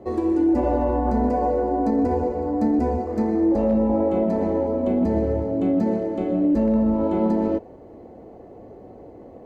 Emotional Spiritual Soundtrack - Respect
drama, cinematic, uplifting, movie, best, atmosphere, beautiful, epic, zimmer, sleep, sypmhonic, emotional, score, misterbates, nature, music, respect, film, classic, strings, relaxing, free, ambient, hybrid, ambience, soundtrack, suspense, orchestral, timpani